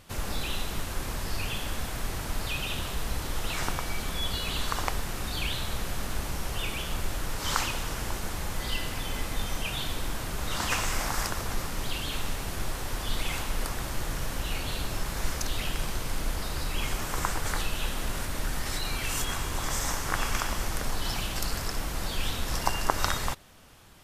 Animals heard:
Hermit Thrush, Red-eyed Vireo